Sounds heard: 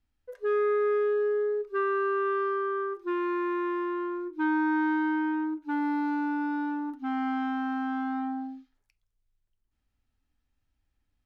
wind instrument and woodwind instrument, musical instrument, music